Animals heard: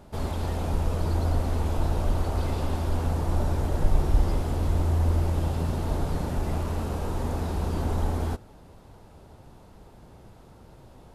Red-winged Blackbird